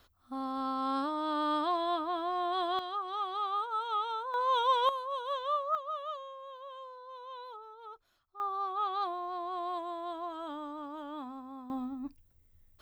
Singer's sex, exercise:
female, scales